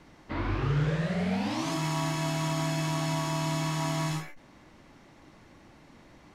Created with Granulab from a vocal sound. Less pusling added random panning. Lower frequency rising pitch.